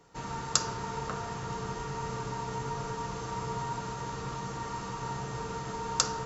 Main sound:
valve